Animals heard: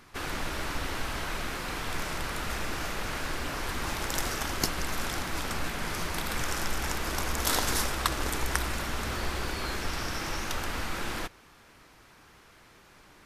Black-throated Blue Warbler